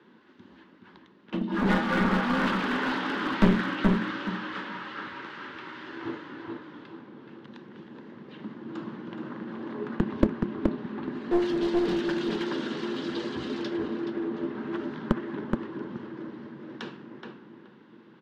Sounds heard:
light switch, running water, toilet flushing